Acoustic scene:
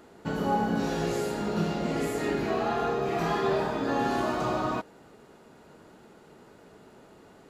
cafe